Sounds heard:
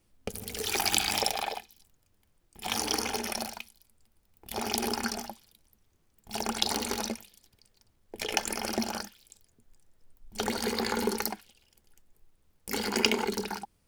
liquid